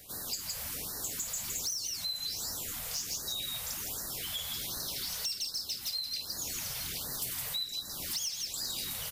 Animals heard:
Speckled Mousebird, Tawny-flanked Prinia